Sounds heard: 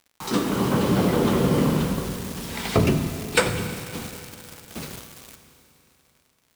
sliding door, door, domestic sounds and home sounds